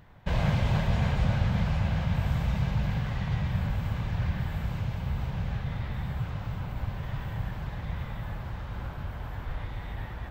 XY Freight train med speed
Heavy freight train goes from left to right.
Recorded on ZOOM H6 (XY mic).
train, railway